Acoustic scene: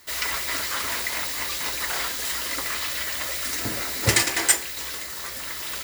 kitchen